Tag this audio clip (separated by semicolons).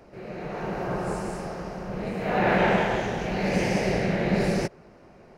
16; bit